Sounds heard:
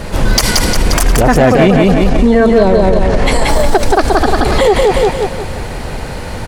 speech, human voice